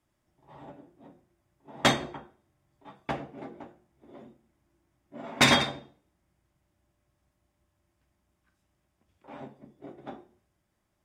Beer Bottle Falling Down - Over
I needed a beer bottle falling over. Recorded on a Samsun studio condenser mic.
Falling, Over, Bottle, Beer, Tipping